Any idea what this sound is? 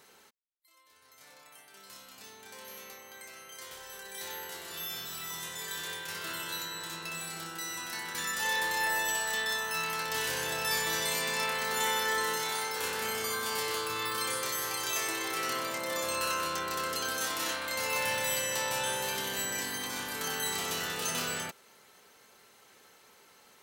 Wheel Music
Music composed stochastically using an algorithm which is illustrated here:
As the wheel enters each quadrant, notes are selected from a different chord based on the positions of the dots.